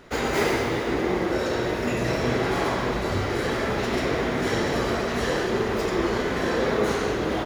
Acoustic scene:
restaurant